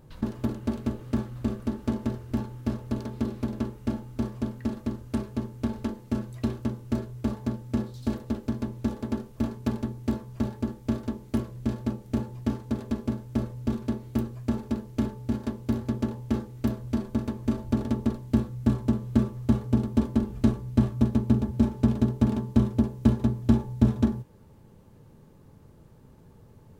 Water drops in metal sink
Recording of water drops in a metal sink. The timbre changes from moving the mic around.
drop, metal, sink, Water